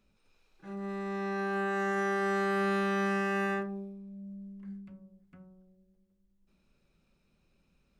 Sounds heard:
bowed string instrument, musical instrument, music